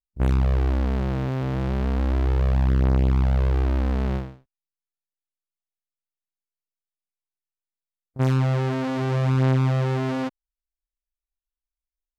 EVOLUTION EVS-1 PATCH 023
Preset sound from the Evolution EVS-1 synthesizer, a peculiar and rather unique instrument which employed both FM and subtractive synthesis. This trancey sound is a multisample at different octaves.
evs-1, patch, synth, synthesizer, trance